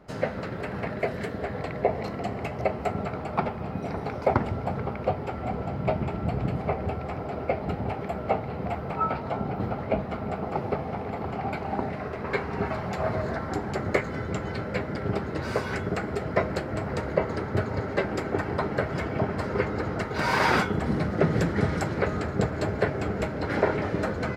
outdoor escalator BART station 24 + Mission streets